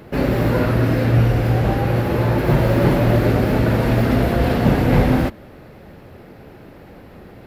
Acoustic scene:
subway station